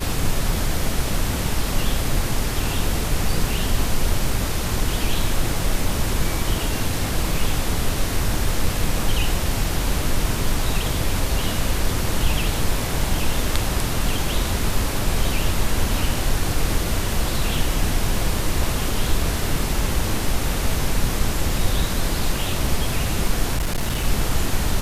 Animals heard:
Red-eyed Vireo